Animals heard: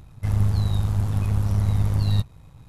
Red-winged Blackbird, Wood Thrush